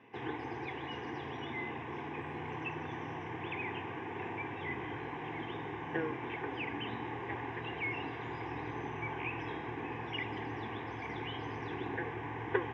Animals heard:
Common Yellowthroat, Gray Catbird, Song Sparrow